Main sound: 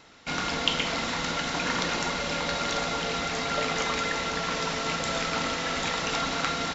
pump